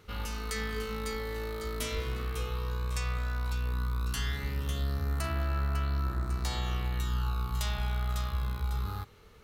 Audacity Base Loop
Here is the file mentioned in the forum. I created the base using only Audacity. I will add $25 to the Pay-Pal account of the user who comes up with the best song using this file as your base. You can only use Audacity and it's associated plug-ins. Let's keep it honest... this is just for fun folks.
To make a submission send me your sounds link in a private message.
Music, Wave, Creator, Saw, Pluck, Song, Prize, Audacity, Loop, Base, 25, Challenge, Dollar